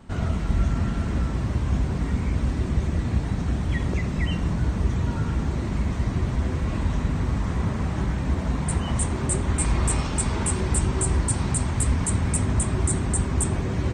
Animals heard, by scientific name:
Yoyetta celis